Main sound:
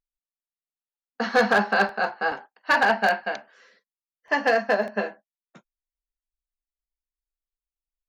laughter